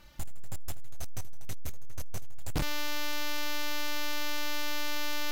Drumloops and Noise Candy. For the Nose
idm, drumloops, electro, rythms, glitch, electronica, experimental, breakbeat, sliced